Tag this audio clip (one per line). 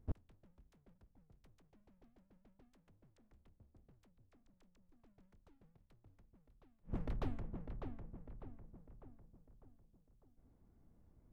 multi-sample
waldorf
loop
electronic
130bpm
synth
arpeggio